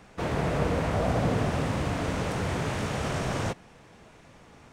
AMBIENTE BOGOTA
Caotic noisy city ambient of Bogotà Colombia.
Free for everyone.
<3
caotic, city, horns, Bogota, Colombia, car, america, jam, street, latin